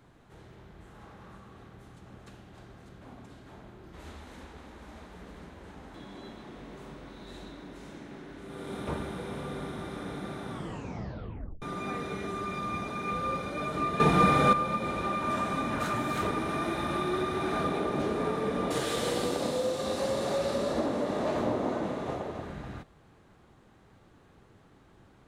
Paris Commuter Train, outside and inside 2
City of Paris, Commuter Train, from outside and inside (no. 2)